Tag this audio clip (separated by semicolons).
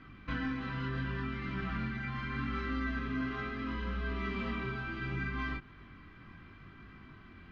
The; Space; Flower